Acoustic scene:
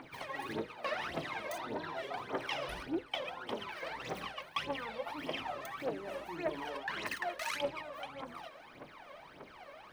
restaurant